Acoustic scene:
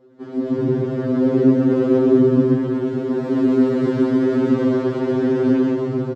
street